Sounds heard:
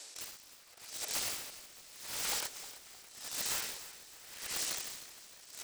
walk and footsteps